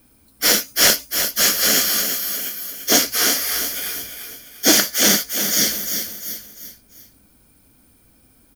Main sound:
sniff